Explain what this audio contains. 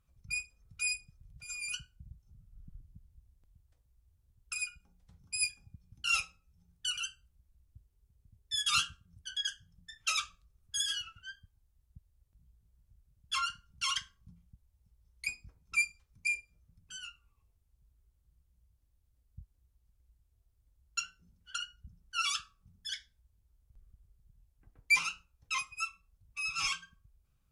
squeaky valve
a shower valve turned on - water turned off. It made a nice squeak.
SonyMD (MZ-N707)